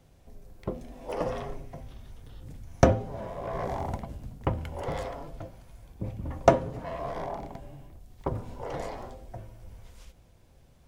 Using a press cutter(don't know the proper name in English) cutting 0.4 cm square stock of metal.